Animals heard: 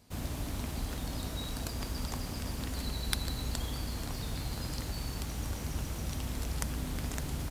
Winter Wren